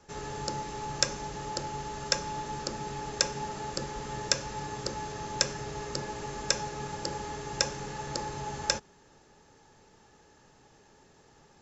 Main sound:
valve